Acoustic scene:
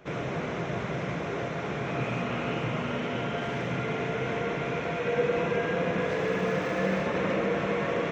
subway